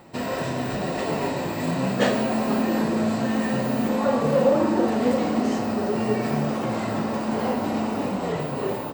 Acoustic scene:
cafe